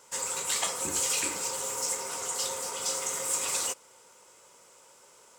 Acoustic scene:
restroom